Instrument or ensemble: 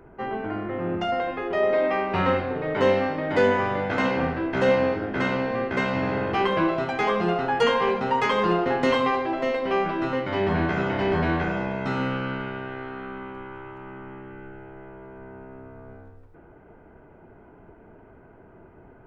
solo piano